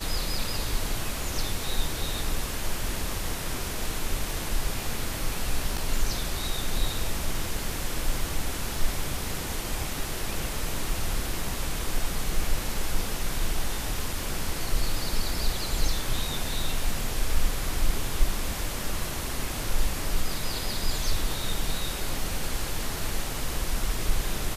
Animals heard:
Mountain Chickadee, Yellow-rumped Warbler